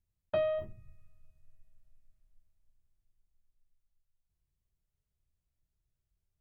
acoustic piano tone